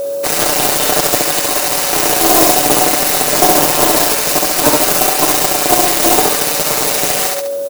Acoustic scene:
park